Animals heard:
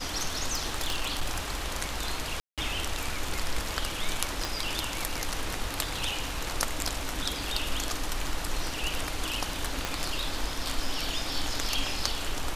Chestnut-sided Warbler, Ovenbird, Red-eyed Vireo